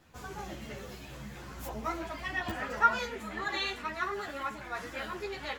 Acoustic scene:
crowded indoor